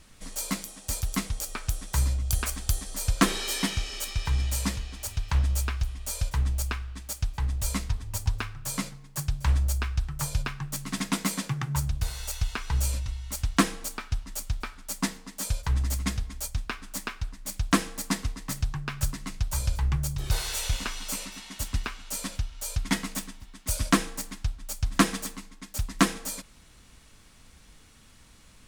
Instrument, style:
drum kit, jazz